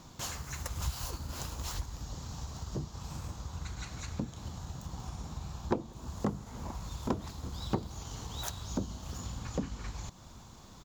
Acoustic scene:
park